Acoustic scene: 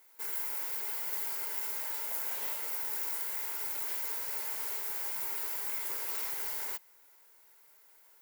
restroom